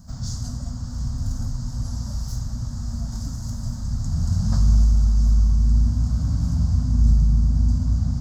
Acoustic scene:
bus